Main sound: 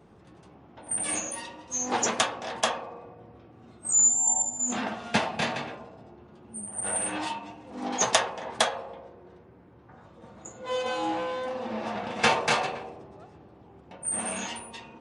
cow moo